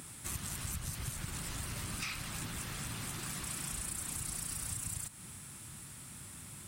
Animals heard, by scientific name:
Tettigonia cantans